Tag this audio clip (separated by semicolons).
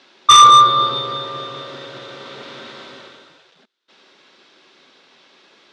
collection; michelsonne; piano; toy